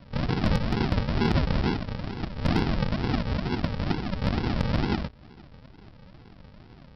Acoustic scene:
kitchen